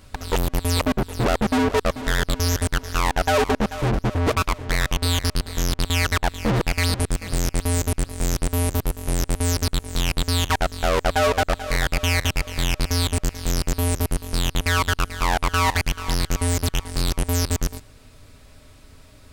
dope acid sounds